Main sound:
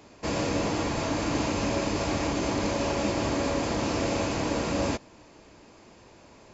fan